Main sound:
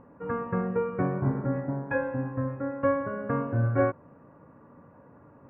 piano